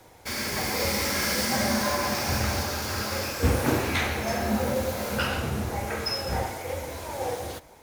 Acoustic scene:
restroom